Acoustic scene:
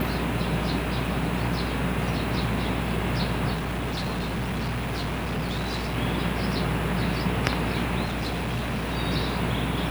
park